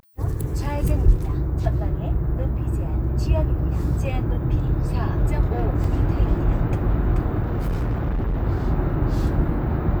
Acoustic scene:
car